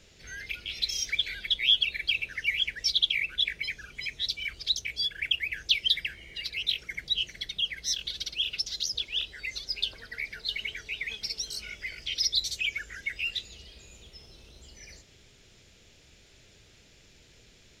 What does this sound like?
2012 5 24 garden warbler
Long song of a Garden warbler (Sylvia borin) singing in spring time at the edge of a swamp ares near Dusseldorf, Germany. Vivanco EM35 over preamp into Marantz PMD 671.